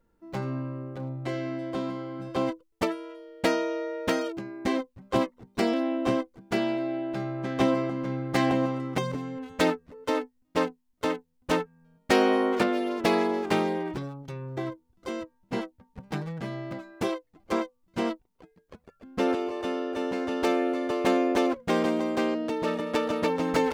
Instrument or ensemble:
acoustic guitar